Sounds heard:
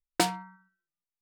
snare drum, drum, percussion, musical instrument, music